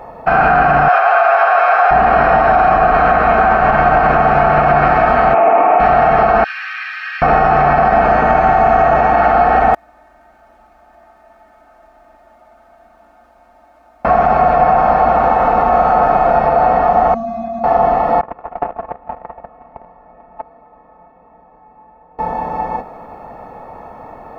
LAYERS 008 - MegaDrone PadScape - A7
LAYERS 008 - MegaDrone PadScape is an extensive multisample package containing 97 samples covering C0 till C8. The key name is included in the sample name. The sound of MegaDrone PadScape is already in the name: a long (over 2 minutes!) slowly evolving ambient drone pad that can be played as a PAD sound in your favourite sampler. It was created using NI Kontakt 3 within Cubase and a lot of convolution (Voxengo's Pristine Space is my favourite) as well as some reverb from u-he: Uhbik-A.
DEDICATED to XAVIER SERRA! HAPPY BIRTHDAY!
ambient, multisample, artificial, pad, soundscape, drone, evolving